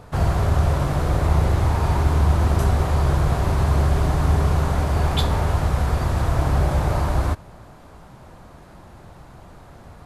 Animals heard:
Red-winged Blackbird